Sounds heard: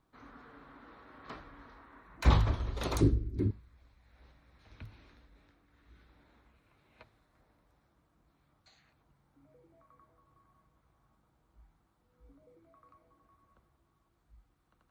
phone ringing, window open close